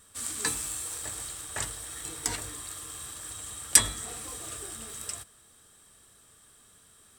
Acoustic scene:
kitchen